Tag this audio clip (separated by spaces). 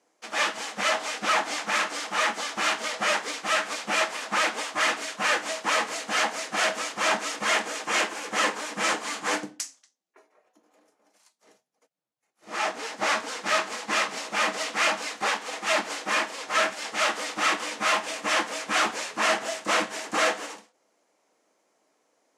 battery-drill block-plane building carpentry construction crosscut cutting drill drilling field-recording foley hand-tools joinery plane ripping saw sawing sfx sound sound-effects tape-measure tenon-saw tools wood-plane woodwork workshop